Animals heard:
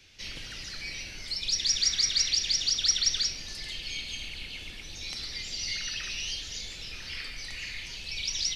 Hawaii Amakihi, Iiwi, Omao